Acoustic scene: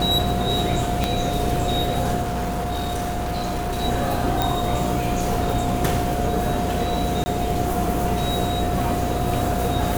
subway station